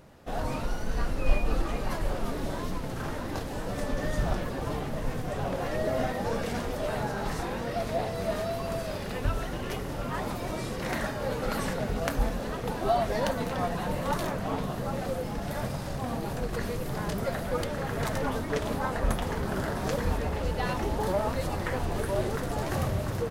Duesseldorf main station, Germany / Düsseldorf Hauptbahnhof atmo
Inside Duesseldorf main station. People passing by, talking.
Recorded with a Zoom H1.
Im Innenbereich am Düsseldorf Hauptbahnhof. Menschen laufen und reden.
general-noise, Duesseldorf, field-recording, station, ambient, main, atmo, Hauptbahnhof, ambience, people, ambiance